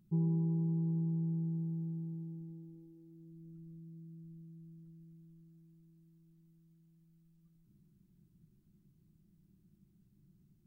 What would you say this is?
A (7th) string 7th fret, and D (4th) string 5th fret. If any of these samples have any errors or faults, please tell me.